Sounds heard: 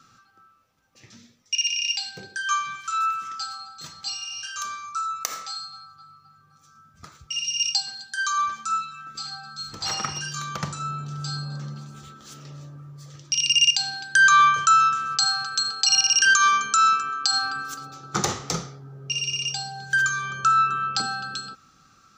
door open close, light switch, phone ringing, window open close